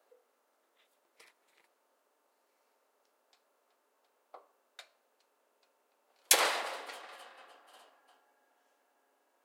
screen door slam
A stereo recording of my screen door being closed slightly harder than usual. As for credit, no need, enjoy.